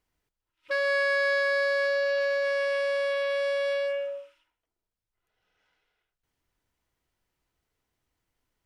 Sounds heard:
wind instrument and woodwind instrument, musical instrument, music